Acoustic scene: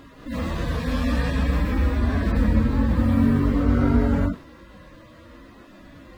residential area